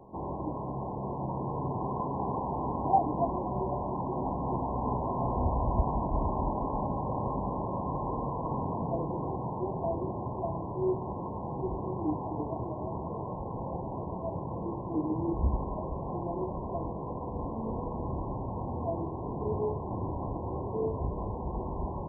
birds voices afternoon
Stereo recording of a sunny spring afternoon in Karlsruhe (Germany).
Recorder: Zoom H2
afternoon, birds, cars, karlsruhe, kids, spring, suburban, suburbia, voices